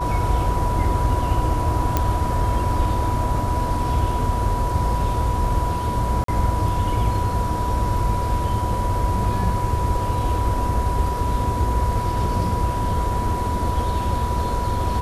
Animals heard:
Gray Catbird, unidentified bird